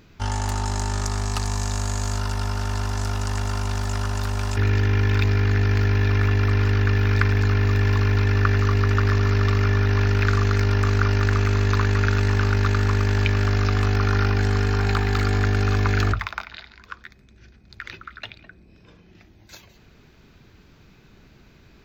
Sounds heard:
coffee machine